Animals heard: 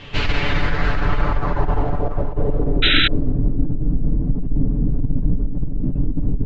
Blue-headed Vireo, Ovenbird